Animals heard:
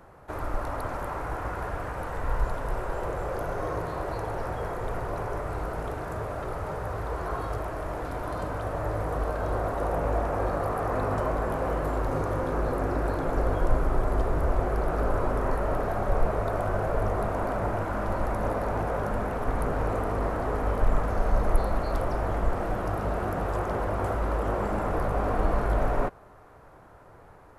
Canada Goose, Song Sparrow